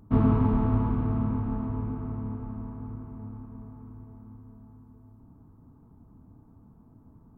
alien sewers
alien, filter, fear, creepy, game, ambient, background, ambience, dark, film, reverb, drone, effect, fx